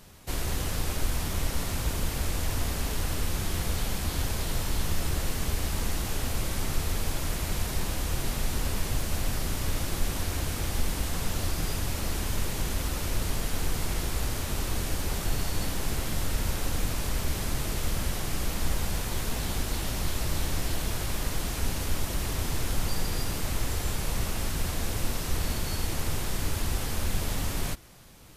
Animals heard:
Black-throated Green Warbler, Ovenbird